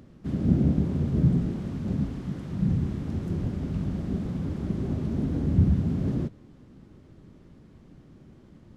Nagranie wykonane podczas burzy nad Warszawą 19 lipca 2015 roku z użyciem włochacza zasłaniającego mikrofony.